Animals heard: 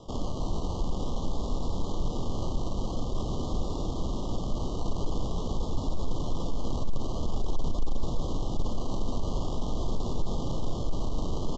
Black-throated Green Warbler